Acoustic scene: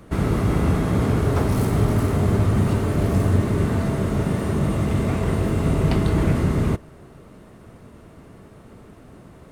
subway